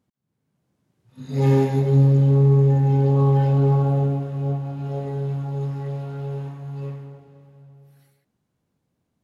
Long Distant Foghorn
A long single foghorn sound, made by blowing into a 10-foot-long PVC pipe in a fairly big, empty room. Sounds surprising like a real foghorn in the distance.